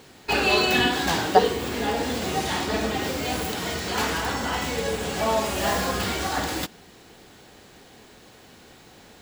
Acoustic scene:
restaurant